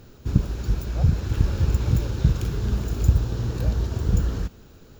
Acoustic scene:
residential area